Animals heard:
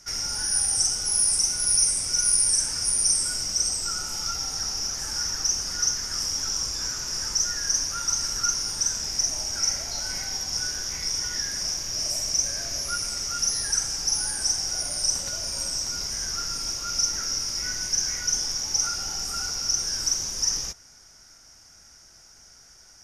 Gray Antbird, Plumbeous Pigeon, Thrush-like Wren, White-throated Toucan